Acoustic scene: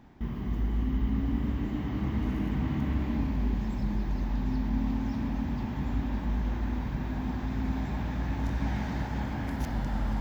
street